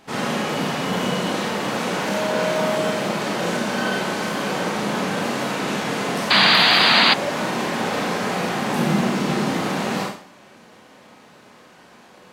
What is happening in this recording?
Thunderstorm recorded in Macau, using an iPhone6